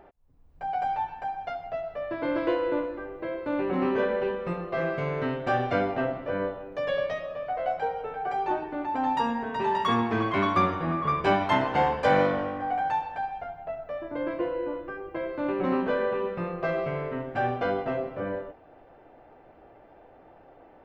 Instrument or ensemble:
solo piano